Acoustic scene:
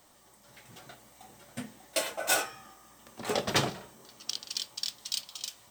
kitchen